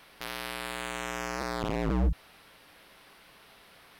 A distorted kick-drum/bass sound created from mic-noise. Filtered out high-end noise. Slight reverb added. Distortion.
kick-drum, drum, mic-noise, bass-drum, effect, bass, kick